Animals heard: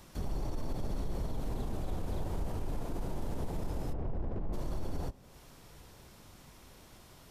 Black-throated Green Warbler, Dark-eyed Junco, Ovenbird